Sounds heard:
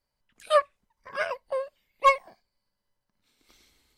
dog, domestic animals and pets, animal